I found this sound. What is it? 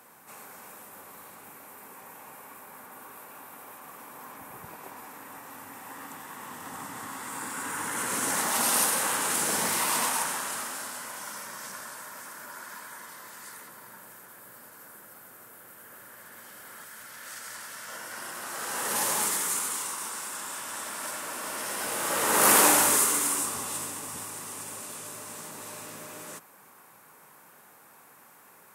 cars passing close by wet road
field recording from roadside with cars passing by from left and right.tires on a wet pavement
wetfield-recording, roadside, passing, automobiles, tires